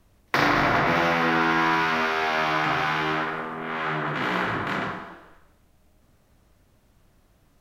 Heavy Door Creaking 01
Heavy door groan and creaking in reverberant space. Processed with iZotope RX7.)
Door, Groan